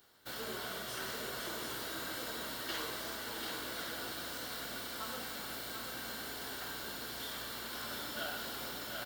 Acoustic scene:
subway station